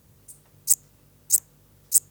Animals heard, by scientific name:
Eupholidoptera garganica